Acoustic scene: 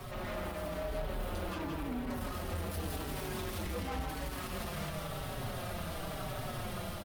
elevator